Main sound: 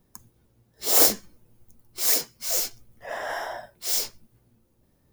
sniff